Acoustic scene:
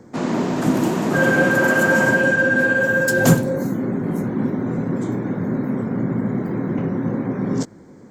subway